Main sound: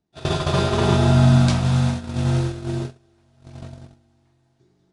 hiccup